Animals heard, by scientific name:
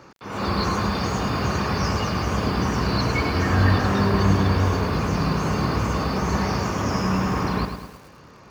Cryptotympana holsti